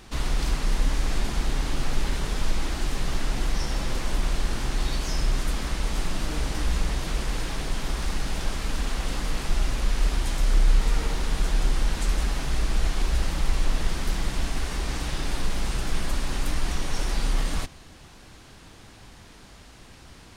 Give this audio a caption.
Semi-urban ambience 1
Semi-urban ambience recorded using Samson Go Mic. Sounds of wind, drizzle (light rain), vehicle horn, birds chirping and woodcutting can be heard in distance.
Recorded by Joseph
ambience, birds-chirping, drizzle, field-recording, wind